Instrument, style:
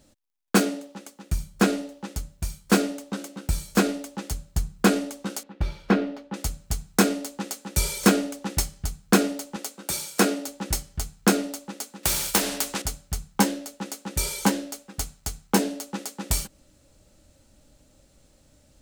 drum kit, funk